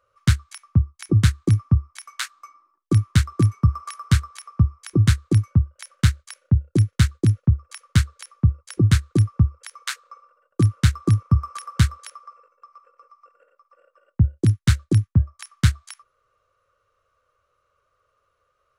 Simple "minimal" techno song. Drums, effects and a minimal amount synth. no real bassline.